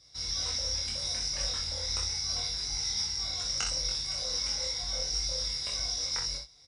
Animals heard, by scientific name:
Boana lundii, Dendropsophus cruzi, Physalaemus cuvieri